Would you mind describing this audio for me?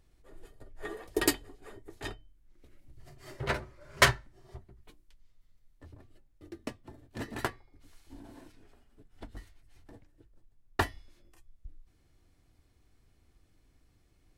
Pots and pans brutally wrestling each other for the glory of the Kitchen God. Just kidding, it's just me hitting them against each other.